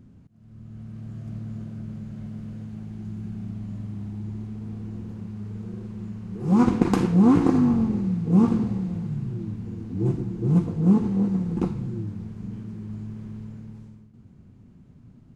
Supercar rev
Car idles, then revs for no other reason but to make a noise. Can't remember what type of car it was, but it was blue and little flames came out of the exhaust.
Tascam DR-22WL, internal mics, deadcat. 15Hz high pass filter.
banging, car, engine, exhaust, noise, popping, rev, revving, sound, supercar